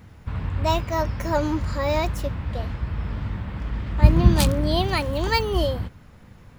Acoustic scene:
residential area